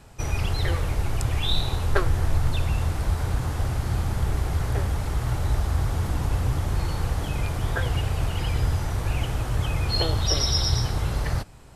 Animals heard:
American Robin, Eastern Towhee, Song Sparrow